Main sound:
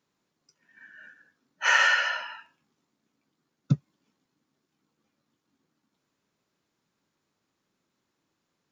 sigh